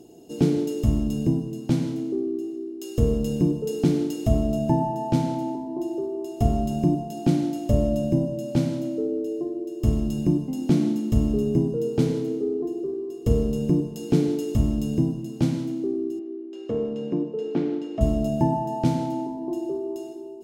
A simple slow melody
hut, ice, loop, sad, tune, village, winter